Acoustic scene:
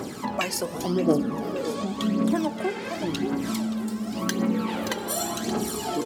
restaurant